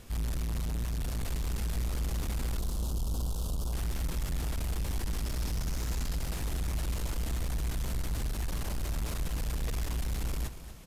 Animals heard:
Northern Parula